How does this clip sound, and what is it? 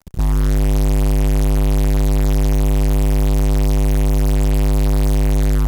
ECU-(A-XX)46
Cold, Qos, Fraser, Weather